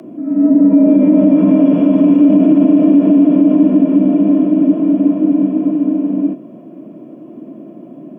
Nice ethereal sound. This sample was created using the Reaktor ensemble Metaphysical Function from Native Instruments. It was further edited (fades, transposed, pitch bended, ...) within Cubase SX and processed using two reverb VST effects: a convolution reverb (the freeware SIR) with impulses from Spirit Canyon Audio and a conventional digital reverb from my TC Electronic Powercore Firewire (ClassicVerb). At last the sample was normalised.
ambient, deep-space, drone, long-reverb-tail